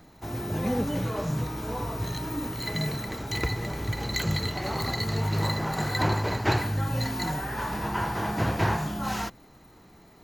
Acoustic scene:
cafe